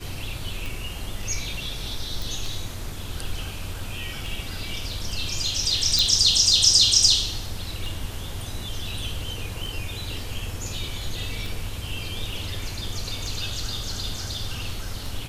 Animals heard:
American Crow, American Robin, Black-capped Chickadee, Ovenbird, Red-eyed Vireo, Veery, Wood Thrush